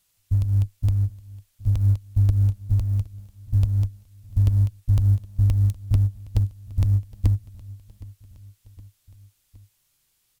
Bass Hits with Crackle
Series of bass hits and crackle generated from a No-Input Mixer